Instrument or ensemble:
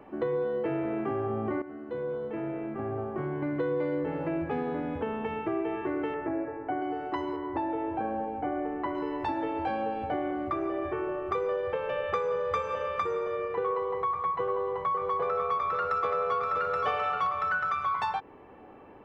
solo piano